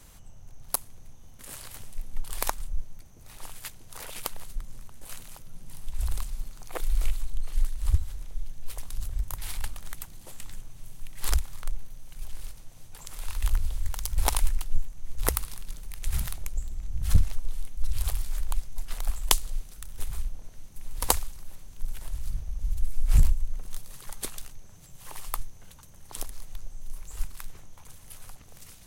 footsteps in woods
The sound of footsteps crunching a wooded area. I walked at a casual pace and recorded the underbrush snapping and cracking. Recorded in Georgia at the Blankets Creek hiking and biking area.
crunching, trot, forest, footsteps, zoom, wood, walk, walking, wave, woods, twigs, pace, footstep, hiking, h4n, underbrush